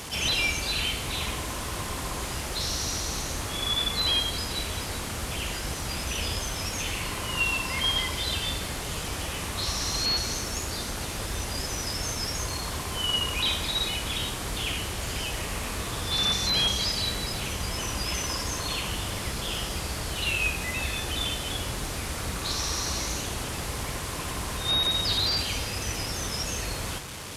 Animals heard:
Hermit Thrush, Hermit Warbler, Western Tanager